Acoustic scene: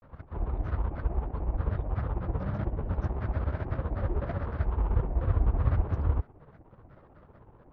park